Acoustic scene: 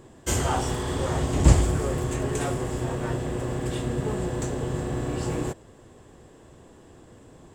subway